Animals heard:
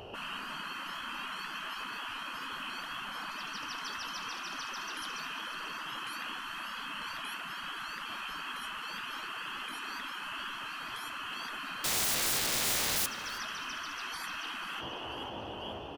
Swamp Sparrow